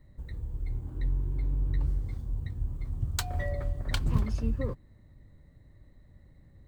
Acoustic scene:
car